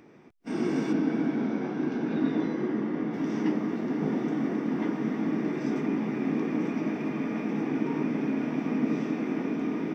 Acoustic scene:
subway